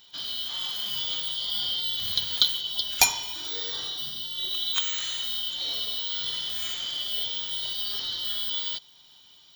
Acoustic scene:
restaurant